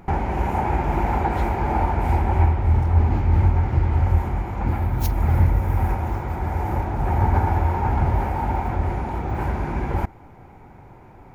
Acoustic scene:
subway